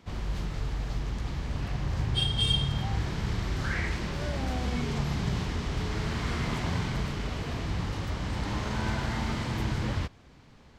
PARIS TRAFFIC AND FTS
Crowds of tourists recorded by the side of Notre Dame in Paris.
crowd, footsteps, paris, traffic